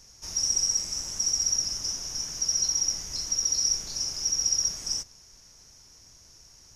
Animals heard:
Thrush-like Wren